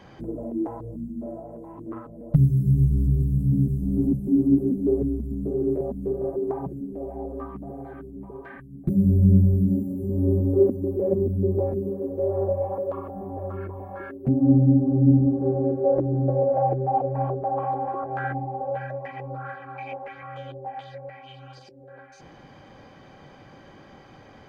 Sci-fi Low Weird
A sci-fi processing sound with a delay and weird digital sounds. Created with a synthesizer.
abstract, creepy, data, digital, evil, freaky, processing, scary, sci-fi, scifi, sound, space, strange, stranger, synth, things, weird